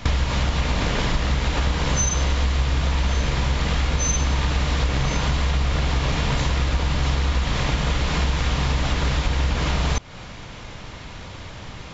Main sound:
fan